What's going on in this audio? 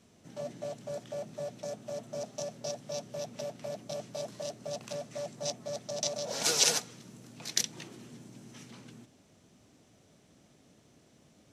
Receipt Printing
The local library has a printer whose noise I thought was quite unique. I forgot to record it the first time, so the second time I checked out books I made sure to record it.
There's a little bit of background noise, but it is a public library.
I'd love to hear where it ends up]
ambience, field-recording, library, receipt